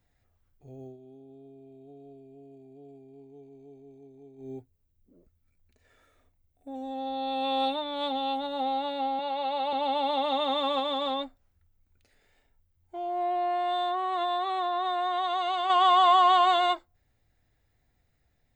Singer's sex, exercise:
male, long tones